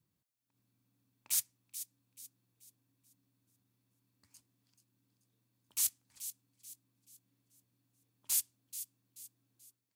Spray sound. You can use it in your foley projects. Recorded on Logic Pro X with Rode NTG-3 and Audient iD4. EQ was applied to lower frequencies only to reduce noise.
deodorant, spray, spraying